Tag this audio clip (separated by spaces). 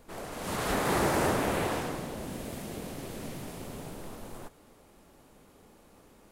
edited ocean-sounds